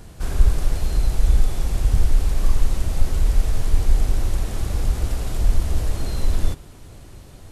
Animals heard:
Black-capped Chickadee, Red-bellied Woodpecker